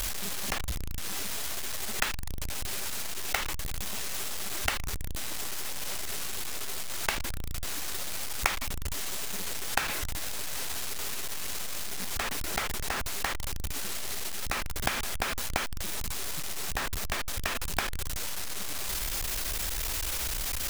Snapping a belt with different levels of hardness.
Belt, Clap, Punch, OWI, Snapping, Thudding